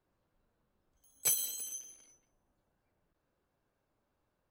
Metal nails falling: The sound of several long metal nails being dropped and impacting a hard ground, impact sounds. This sound was recorded with a ZOOM H6 recorder and a RODE NTG-2 Shotgun mic. No post-processing was added to the sound. This sound was recorded by someone dropping several long metal nails onto a hard ground on a quiet, sunny day, while being recorded by a shotgun mic.